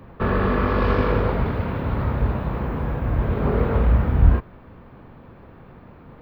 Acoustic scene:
street